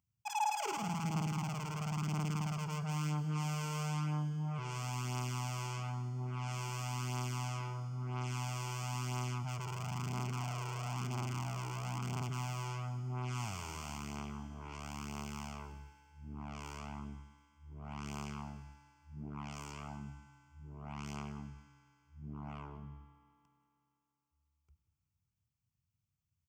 Werkstatt Test 2
Testing out the Werkstatt-01. Slightly EQ'd on the low end.
Moog, Testing, Werkstatt-01